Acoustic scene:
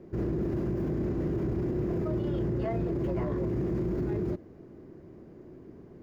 subway